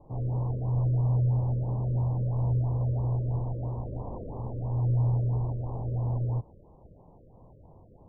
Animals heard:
Steller's Jay